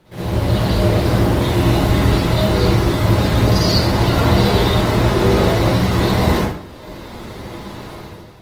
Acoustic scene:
residential area